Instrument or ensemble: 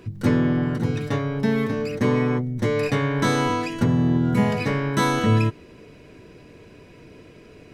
acoustic guitar